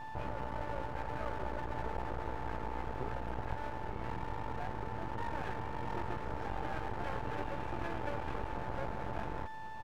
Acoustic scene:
car